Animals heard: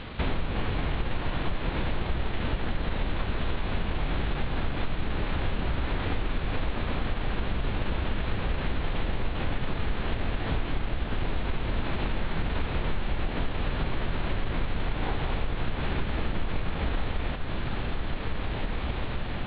Black-throated Green Warbler, Red-eyed Vireo